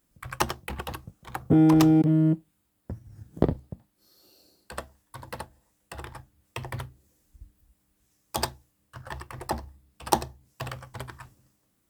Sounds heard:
keyboard typing, phone ringing